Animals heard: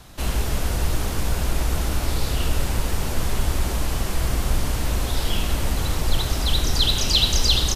Ovenbird, Red-eyed Vireo